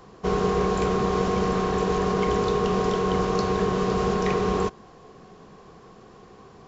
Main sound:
pump